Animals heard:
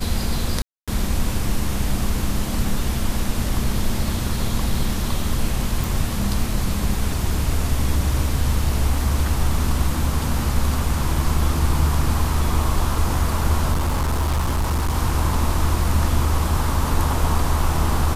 Ovenbird